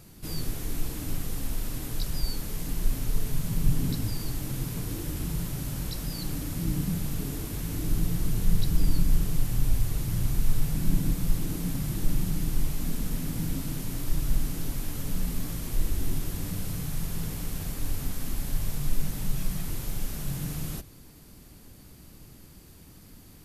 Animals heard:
Rock Wren